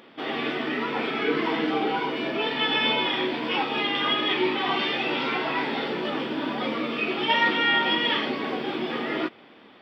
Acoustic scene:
park